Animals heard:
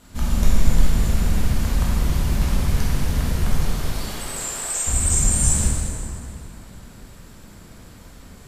Blackburnian Warbler, Golden-crowned Kinglet